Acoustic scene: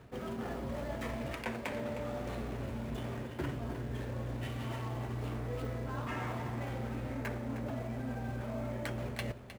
restaurant